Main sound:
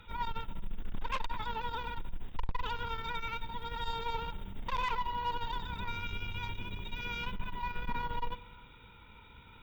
mosquito